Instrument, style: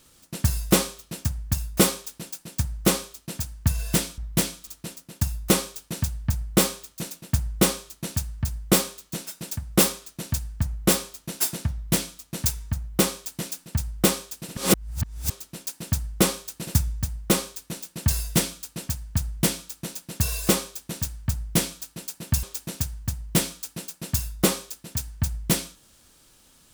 drum kit, funk